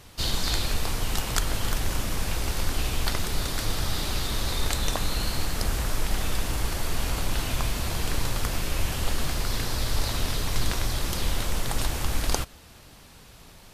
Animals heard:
Black-throated Blue Warbler, Ovenbird